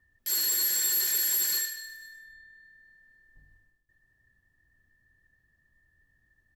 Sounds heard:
bell, doorbell, door, domestic sounds and home sounds, alarm